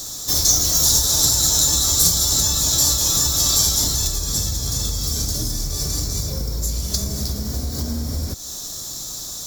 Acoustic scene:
bus